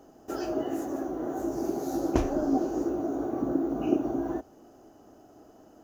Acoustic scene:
park